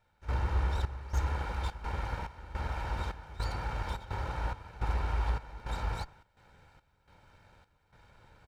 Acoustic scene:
park